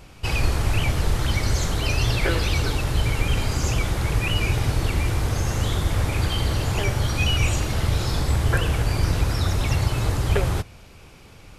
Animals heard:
American Robin, Common Yellowthroat, unidentified bird